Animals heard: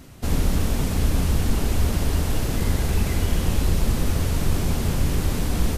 Swainson's Thrush